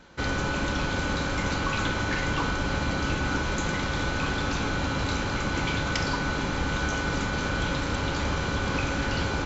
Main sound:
pump